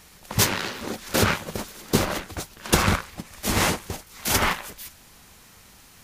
Foot steps in snow
footsteps, walking, snow, steps, Foot